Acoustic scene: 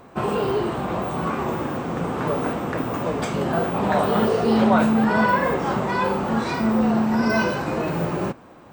cafe